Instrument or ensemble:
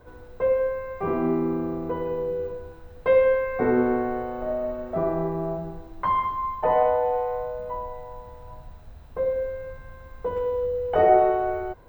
solo piano